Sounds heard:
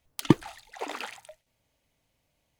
water, splash and splatter, liquid